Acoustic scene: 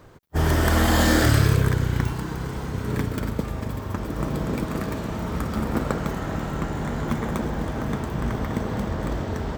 street